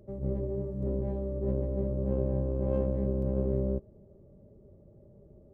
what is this
VintageSpaceStation Low
Part of assortment of sounds made with my modular synth and effects.